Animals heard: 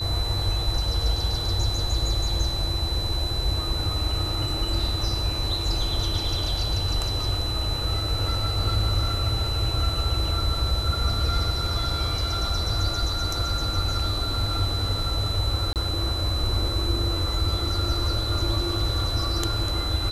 American Goldfinch, Canada Goose, Song Sparrow, Swamp Sparrow